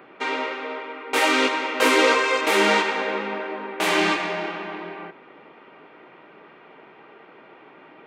brass loop
a short loop with reverb